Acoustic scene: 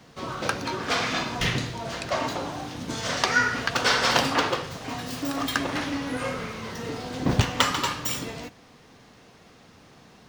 restaurant